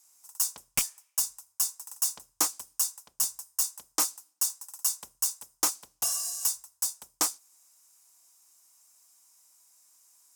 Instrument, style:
drum kit, hiphop